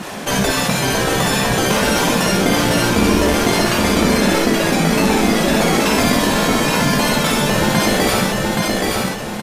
Another song made in musagi. It loops from a certain point, and I made it repeat twice and fade out. You can insert more repetition with a sound editor.
musagi, music, nes, retro, song, surpni, synth